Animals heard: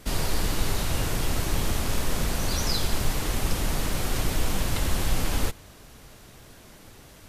Chestnut-sided Warbler